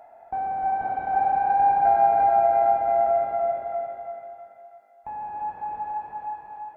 A weird, lonely sound, made in Logic Pro X with a nice soft pad from Fabfilter.
I've added a gentle touch of reverb and the subtlest of an echo, barely perceptible.
It's all yours to use in your projects.